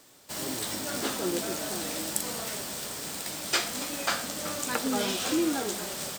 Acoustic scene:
restaurant